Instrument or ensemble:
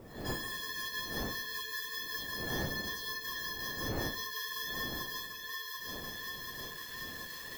harmonica-hohner-super